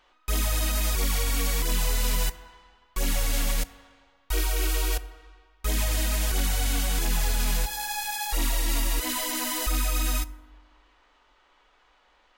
Taken from a track I produced.
FOLLOW FOR FUTURE TRACKS!
All samples taken from the song: I am with you By: DVIZION